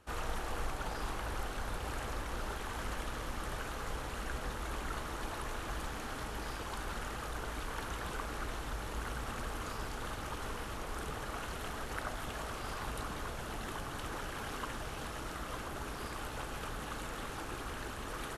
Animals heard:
American Woodcock